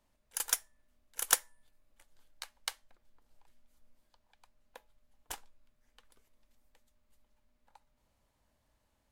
Assault Rifle AR-15 Airsoft Handling
Handling and reloading a Lancer Tactical LT-15 airsoft gun. The profile is generic enough to be used in a variety of samples. Recorded using a Tascam DR-05x.
Battle, Gun, Magazine, AR15, Combat, Pistol, Rifle, Reload, Weapon, Firearm